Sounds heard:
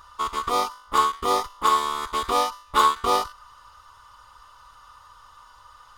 harmonica, musical instrument, music